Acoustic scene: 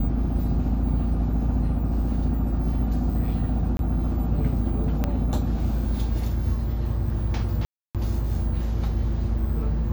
bus